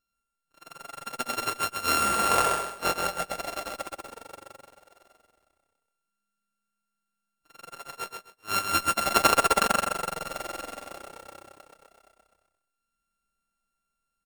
crazy seal pass<CsG>
granular passby. Created using Alchemy synth
scifi, effect, sounddesign, sound-design, whoosh, sci-fi, digital